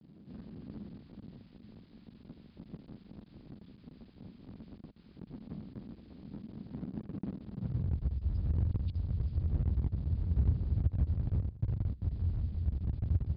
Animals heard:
Band-rumped Storm-Petrel